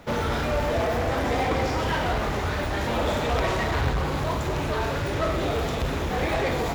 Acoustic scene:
subway station